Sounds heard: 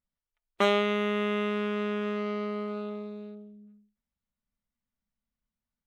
wind instrument and woodwind instrument, musical instrument, music